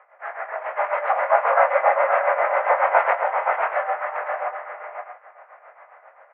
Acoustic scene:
bus